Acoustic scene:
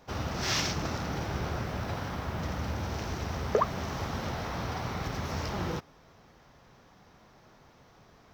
residential area